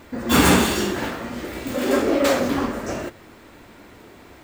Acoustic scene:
cafe